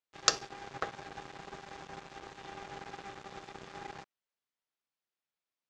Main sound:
valve